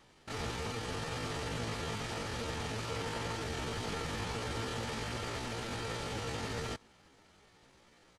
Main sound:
fan